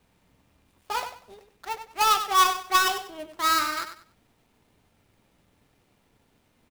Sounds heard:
speech, human voice